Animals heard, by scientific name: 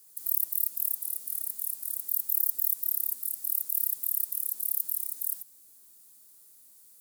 Decticus verrucivorus